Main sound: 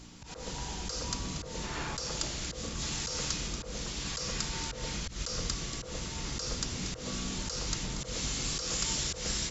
valve